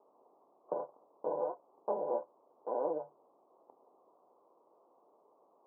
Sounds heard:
fart